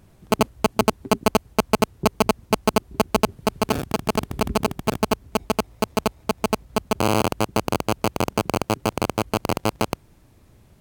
Just two phones trying to communicate - here's what a zoom h2n picks up when near them.